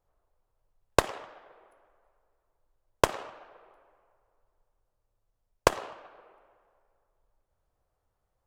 Gun Shots - Pistols
I happened to hear from indoors some of my family members shooting guns outside. So I followed inspiration, wired a Kam i2 into my Zoom H4N, and recording them shooting a target. It sounds pretty good, though it's in mono. The guns were a .22 Beretta (the smaller sounding one) and a 9mm Cobra (the louder one towards the end).
gun, firearm, shot, cobra, outdoors, beretta, pistol, 22, shooting, 9mm